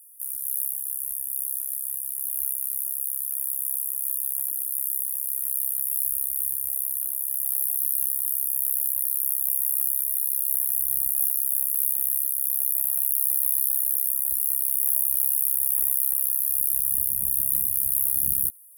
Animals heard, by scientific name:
Gampsocleis glabra